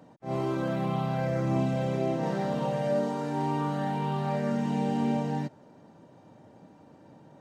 Dark Chords
Two dark-sounding, organ-like synth chords.
castlevania, cathedral, chords, church, dark, death, defeat, evil, funeral, game, loss, mourning, sad, videogame